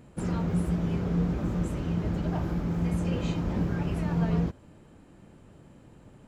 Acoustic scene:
subway